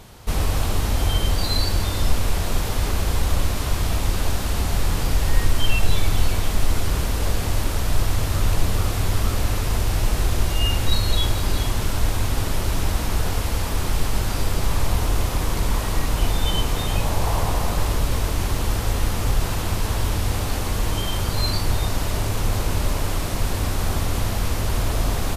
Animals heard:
Hermit Thrush